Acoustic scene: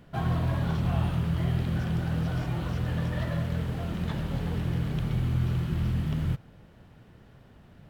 residential area